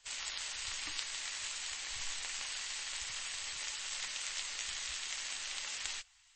!rm frying food2
Cooking some food recorded with Zoom H4n recorder.
cook, cooking, fire, food, fry, frying, heat, pan, steak, stove